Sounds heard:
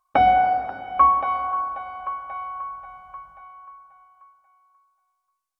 piano, keyboard (musical), musical instrument, music